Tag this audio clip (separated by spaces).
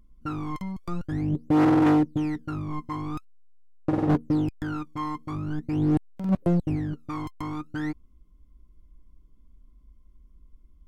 electric piano 60bpm electronic slow-release metallic